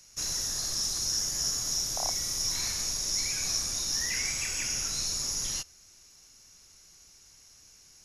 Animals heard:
Buff-breasted Wren, Hauxwell's Thrush